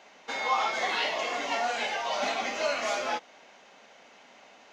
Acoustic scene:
restaurant